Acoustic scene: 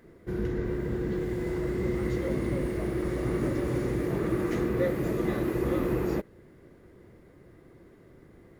subway